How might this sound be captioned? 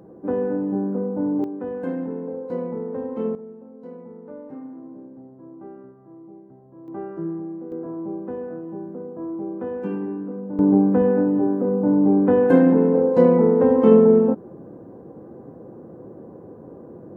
Soft Piano Loop #1
A soft and calm piano loop featuring a melodic harp, suitable for calm moments.
harp, melodic, soft, piano, inspiring, calm, loop, warm, bright, chillout